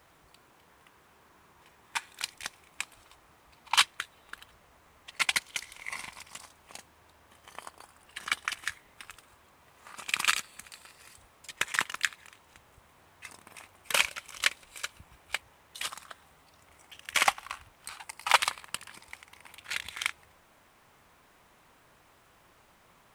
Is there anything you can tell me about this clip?
little spot of ice on a street, in a village in Italy
simply walking on it to record the sound of ice-cracking
Bye
F.